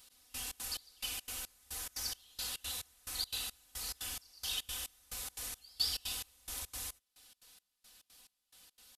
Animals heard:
Red-eyed Vireo